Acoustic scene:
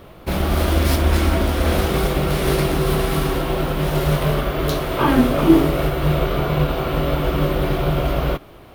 elevator